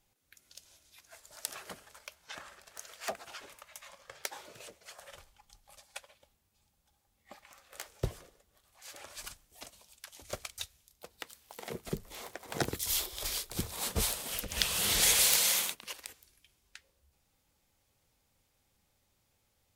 Recorded with a Behringer B-1, this is the sound of an old book being handled.